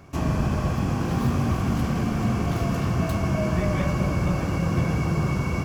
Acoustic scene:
subway